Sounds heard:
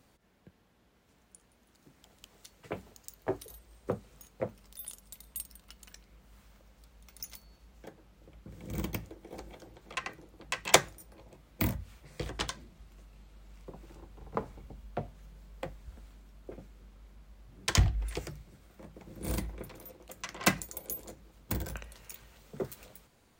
door open close, footsteps, keychain